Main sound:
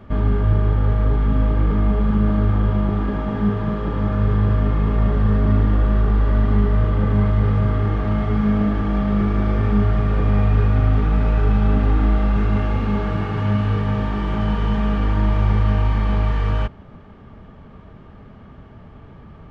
crying